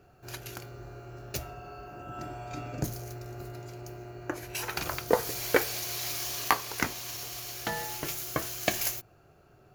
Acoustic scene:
kitchen